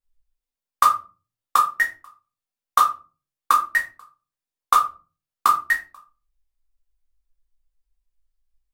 synthesised hi-pitched percussion basic loop
percussion, synthetic